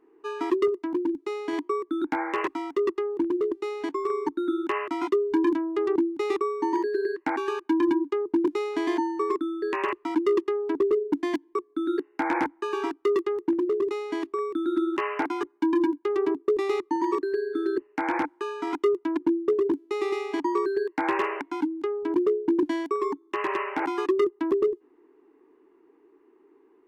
membrane Foundtain 2
acoustic, vst, analog